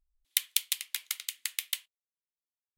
unlock box
box, unlock, unlocking